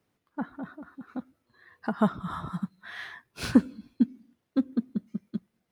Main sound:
laughter